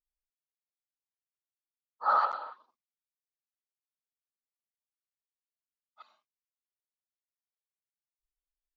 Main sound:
sigh